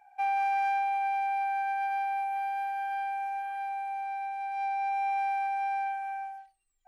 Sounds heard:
wind instrument and woodwind instrument, musical instrument, music